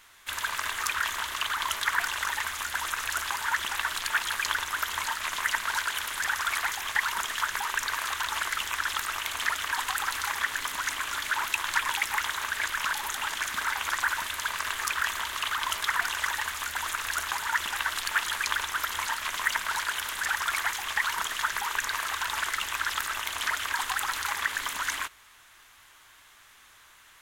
Hiljainen, tasainen sade veden pintaan. Lähiääni.
Paikka/Place: Suomi / Finland / Lohja, Retlahti
Aika/Date: 09.09.1997